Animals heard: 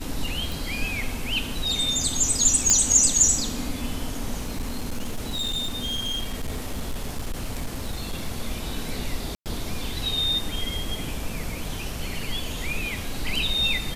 Black-and-white Warbler, Black-capped Chickadee, Black-throated Blue Warbler, Black-throated Green Warbler, Eastern Wood pewee, Ovenbird, Rose-breasted Grosbeak, Wood Thrush